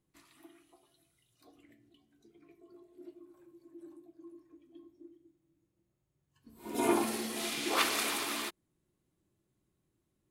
Toilet Flushes
This is a recording of a toilet flushing multiple times.
Effects: noise removal, basic EQ to clean it up